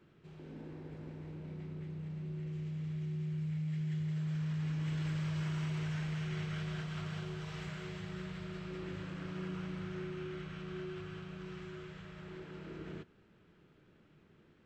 Dark Ghostly Mine Fatory Atmo Atmosphere